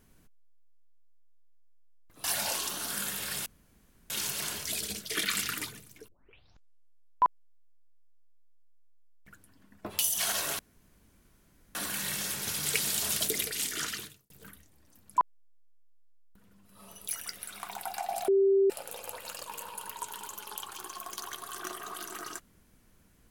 Filling cup up with water
catering, restraunt, stereo